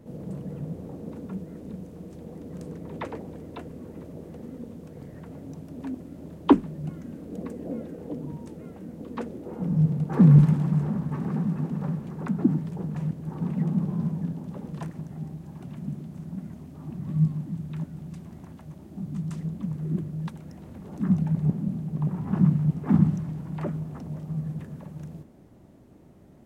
Jää ritisee, kumahtelee, vonkuu, räsähtelee ja paukkuu jäidenlähdön aikaan. Taustalla joitain lintuja.
Paikka/Place: Suomi / Finland / Vihti
Aika/Date: 05.04.1989